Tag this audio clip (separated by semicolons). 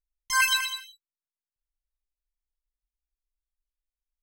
alert; beep; bleep; button; click; confirmation; game; gui; interface; menu; ui